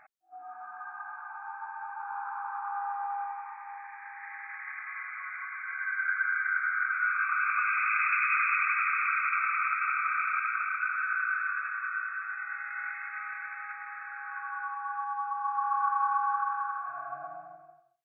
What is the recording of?
Vox Ambience
Long ambient vocal sound with spectral/harmonic envelope morphing.
ambient, spectral, voice, harmonic